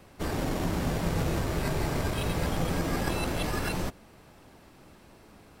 And then some other effects applied.